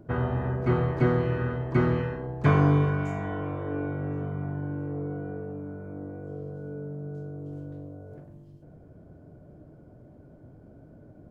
piano charge 6
Playing hard on the lower registers of an upright piano. Mics were about two feet away. Variations.
play-hard, piano, low-register, doom